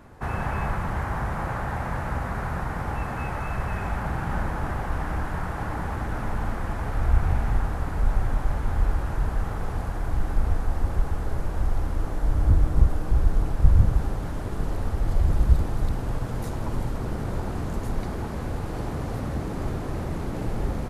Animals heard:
Tufted Titmouse